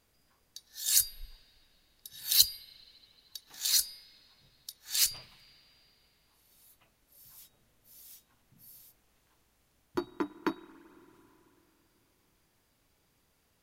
Battle Dagger Sharpen
Sound created by rubbing a fork on a butcher knife. Recorded with a black Sony digital IC voice recorder.